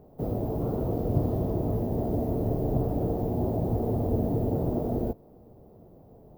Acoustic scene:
elevator